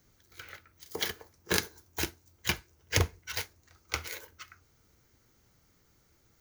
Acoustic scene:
kitchen